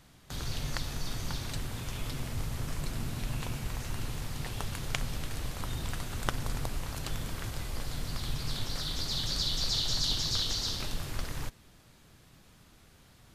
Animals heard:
Ovenbird, Red-eyed Vireo